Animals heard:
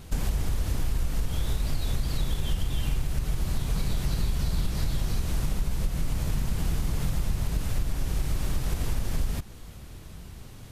Black-and-white Warbler, Ovenbird, Veery